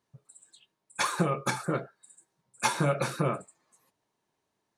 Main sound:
cough